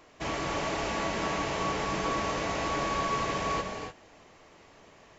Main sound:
fan